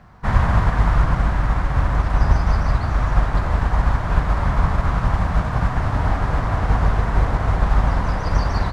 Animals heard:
Yellow Warbler